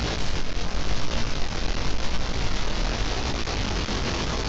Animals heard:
Brown Creeper